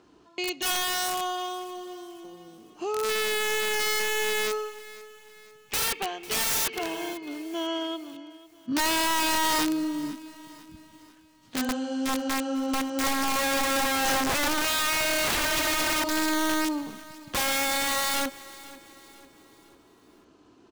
Imaginary sounds 2
sampling, sound-design, souds, stretch, sound, free, personal, roses, imaginary